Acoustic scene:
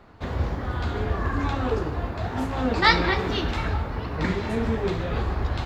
residential area